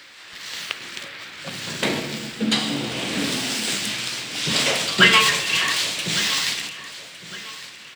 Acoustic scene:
elevator